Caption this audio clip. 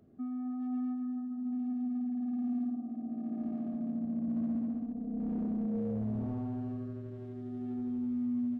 Machine learning - 2
send something through a grain delay, cranked up the feedback and put a limiter after it in the chain, in order to protect my ears.
daw, delay, fx, grain, low-frequent, oppressive